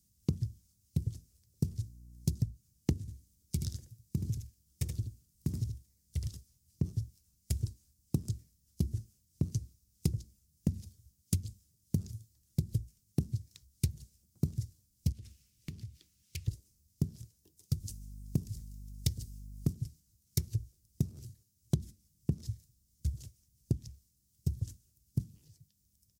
Footsteps Walking On Wooden Floor Medium Pace
Trainers, Sneakers, Quiet, Man, Shoes, Floor, Boots, Foley, Hard-Floor, Walk, High-Heels, Walking, Concrete, Wooden, Staggering, Woman, Footsteps, Hardwood-Floor, Trousers, medium-pace, Fabric, Clothing, Running, Heels, Wooden-Floor, Wood, medium-speed, Asphalt